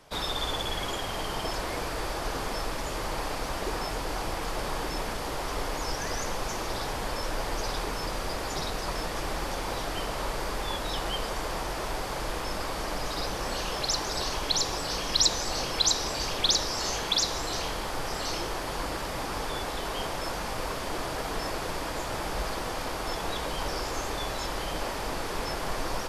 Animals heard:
Cabanis's Wren, Streak-headed Woodcreeper